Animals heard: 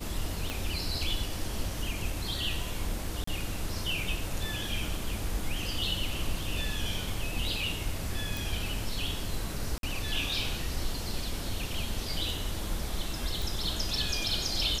Black-throated Blue Warbler, Blue Jay, Ovenbird, Red-eyed Vireo